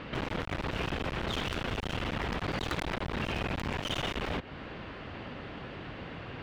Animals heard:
Blue-headed Vireo